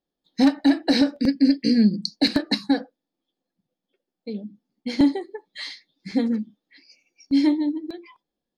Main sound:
laughter